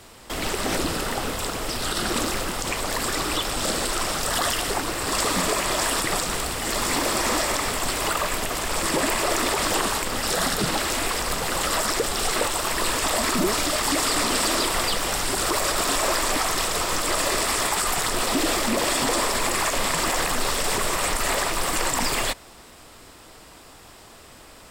Tiny waves lapping #3
Small waves lapping on shore, Lake Pedder. Recorded 20 March 2019 with Marantz PMD661 internal mic in stereo.